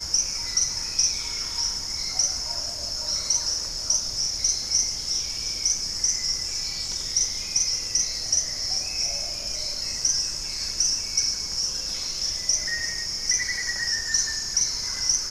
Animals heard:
Black-capped Becard, Black-faced Antthrush, Dusky-capped Greenlet, Hauxwell's Thrush, Plumbeous Pigeon, Thrush-like Wren, unidentified bird